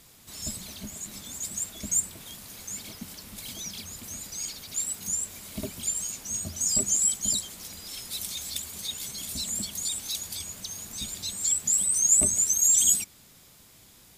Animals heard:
Red-cheeked Cordonbleu, Scarlet-chested Sunbird